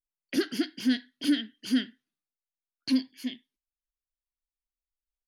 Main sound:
throat clearing